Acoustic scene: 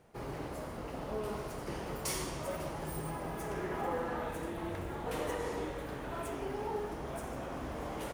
subway station